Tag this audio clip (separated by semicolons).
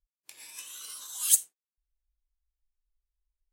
blade; cook; cooking; couteau; cuisine; food; kitchen; knife; knife-slash; slash; slice; slicing